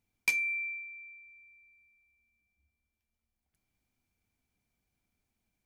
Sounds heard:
glockenspiel, mallet percussion, percussion, musical instrument, music